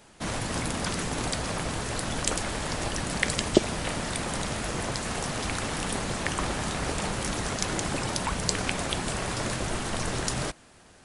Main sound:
rain